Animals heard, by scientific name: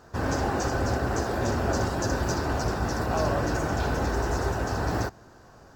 Magicicada septendecula